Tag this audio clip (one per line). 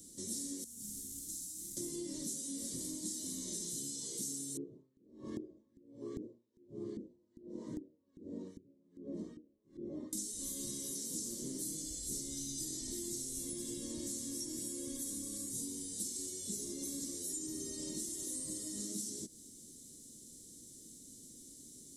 poznan
pasazkultury
opening
orchestra
oldmarket
ceremony
maciejkurak
brassband
ramaja
wrzesnia
art